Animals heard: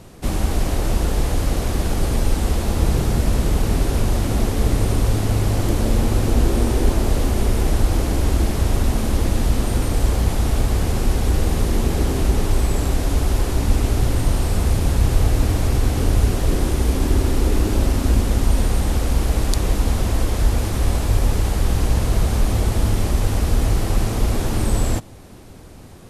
unidentified bird